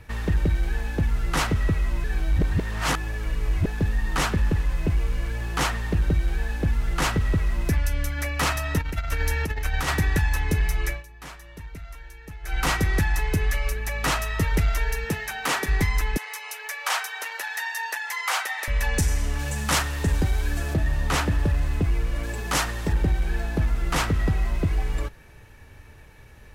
I used this music track for an experimental animation. This song rocks hard with a very electric tone. Very fast paced and in your face. Great for cinematic use! Created in FL Studio
acid-rock, band, dance, electric, guitar, hip-hop, metal, music, rock, rock-band, surprise, suspense, suspenseful